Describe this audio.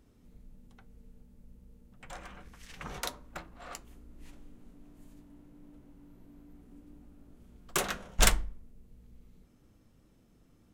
Door open close deadbolt
Opening and closing doors. deadbolt and hasp
hotel, hasp, field-recording, door, H6, lock